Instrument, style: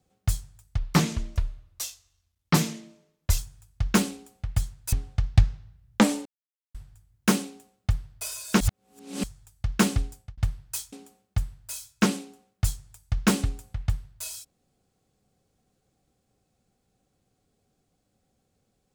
drum kit, funk